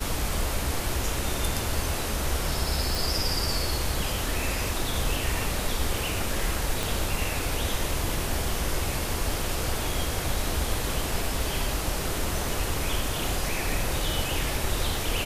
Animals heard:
American Robin, Orange-crowned Warbler